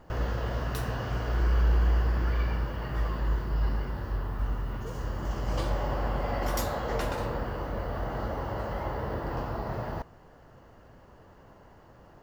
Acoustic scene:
residential area